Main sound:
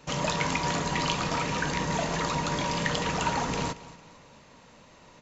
pump